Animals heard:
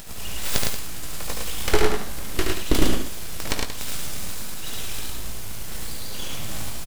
Red-eyed Vireo